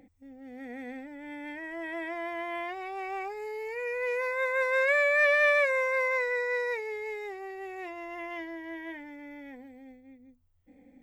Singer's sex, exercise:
male, scales